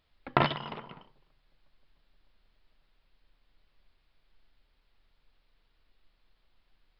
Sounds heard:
coin (dropping), domestic sounds and home sounds